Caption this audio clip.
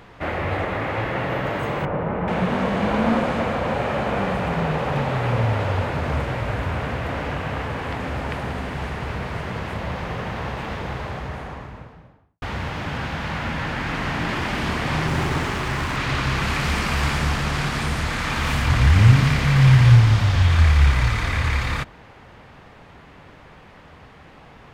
Evening recording at 'The Hub' in the suburb of Newtown, Sydney, Australia. Recorded in stereo with a Blue Microphones Mikey, using the FiRe app on an iPhone 3G.